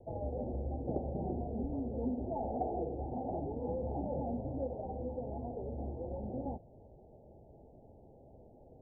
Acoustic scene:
crowded indoor